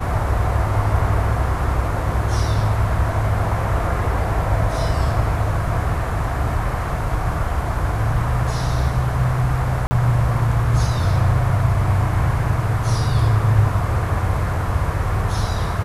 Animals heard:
Gray Catbird